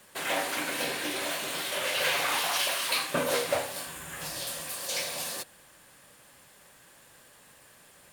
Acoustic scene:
restroom